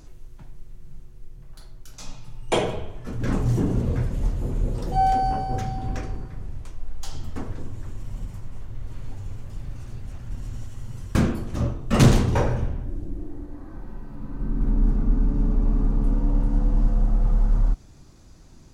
Elevator ascending two floors, much peaking on doors and electric motor sound
Elevator ascending two floors. Lots of peaking when the doors open/close, and when an extra motor sound begins. Recorded at Shelby Hall, The University of Alabama, spring 2009.
field-recording, motor, elevator